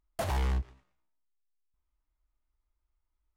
Hardstyle Kick C3
a Kick I made like a year ago. It has been used in various tracks by various people.
909, access, c, dong, drumazon, hardstyle, harhamedia, kick, raw, rawstyle, roland, sylenth1, tr-909, virus